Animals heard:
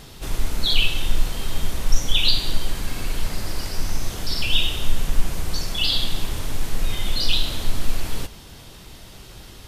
Black-capped Chickadee, Black-throated Blue Warbler, Red-eyed Vireo